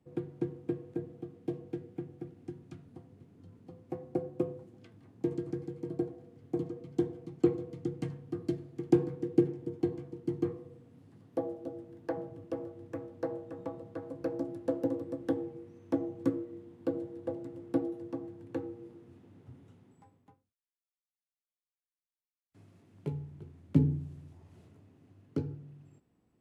Playing various Asian drums in a Tokyo Museum in May 2008 on a Zoom H4. Some single hits but mainly rhythms. Light eq and compression added in Ableton Live.